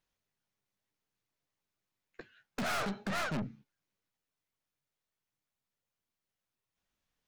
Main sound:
cough